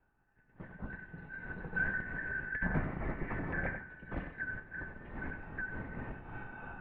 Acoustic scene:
kitchen